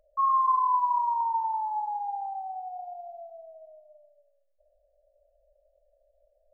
Fall - Rpg
Audio created in milkytracker, and various sound-editors, to sound like something falling from a high cliff.
This sound, like everything I upload here,
air, cliff, drop, dropping, echo, effect, fall, falling, free, fx, game, game-sound, rpg, sfx, slide-whistle, sound, sounddesign